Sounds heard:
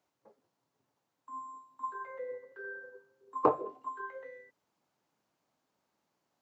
phone ringing